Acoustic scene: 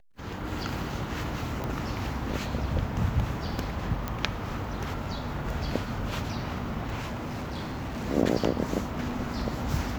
park